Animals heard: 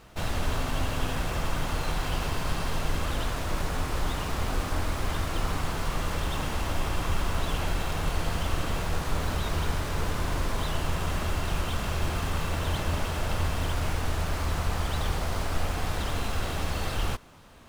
Red-eyed Vireo, White-breasted Nuthatch